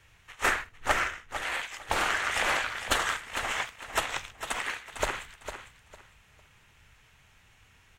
Walk WetGravel NormalSpeed
Me walking on soggy wet gravel near my stream. Recorded with my Walkman Mp3 Player/Recorder. Simulated stereo, digitally enhanced.
gravel, soggy, walk, wet